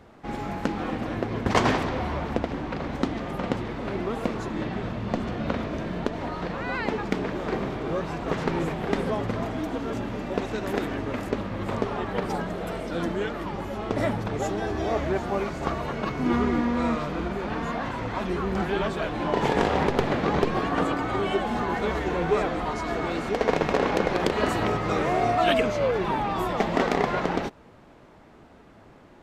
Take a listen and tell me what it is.
NewYear2011Brussels
Thousands of people gather to see the city of Brussels fireworks on new year's eve. The recording is a little compressed and I couldn't avoid clipping now an then, but on the other hand the atmos is very lively.
brussels, cheering, countdown, fireworks, french, happy, new, people, shouting, square, year